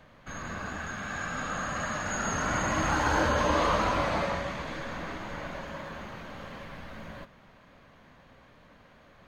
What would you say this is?
Several passing cars along the street.
outdoor, field-recording, dr-100, street, car, passing-cars, tascam